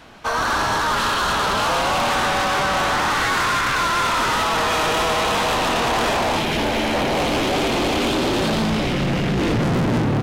Just some layers of me making scary sounds with my voice(heavily distorted). From the creator of "Gears Of Destruction".
creepy, scream, horror, scary